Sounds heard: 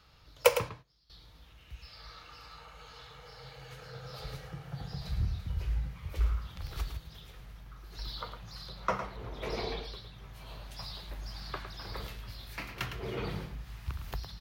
footsteps